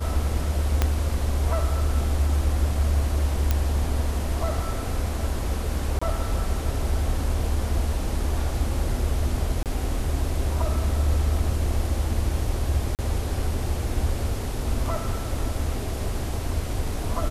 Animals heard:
Canada Goose